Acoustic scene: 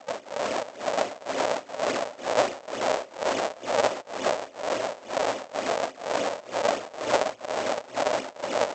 car